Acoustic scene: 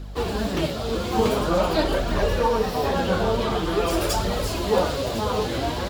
restaurant